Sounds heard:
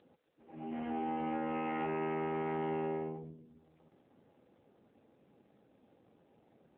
bowed string instrument, musical instrument, music